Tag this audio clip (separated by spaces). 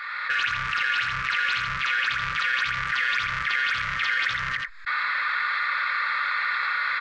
1-shot electronic synthetic Industrial wobble wah digital notes synthesizer processed LFO synth dubstep porn-core bass techno